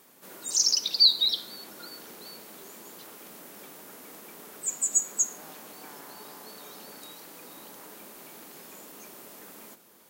20151113 04.forest.bell
Natural ambiance with singing birds, buzzing insects, a distant sheep bell (you must pay atention). Recorded at 1000 m above the sea on Sierra de las Nieves Natural Park, near Ronda (S Spain), during an unusually warm autumn. Sennheiser MKH60 + MKH30 into Shure FP24 preamplifier, PCM M10 recorder. Decoded to Mid-side stereo with free Voxengo VST plugin
ambiance, autumn, birds, field-recording, forest, insects, mountains, nature, south-spain